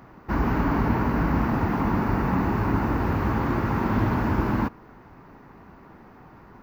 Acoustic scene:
street